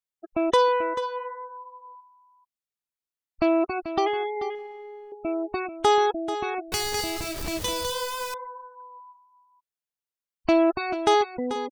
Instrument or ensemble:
acoustic guitar